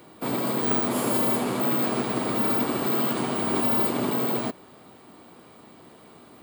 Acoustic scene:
bus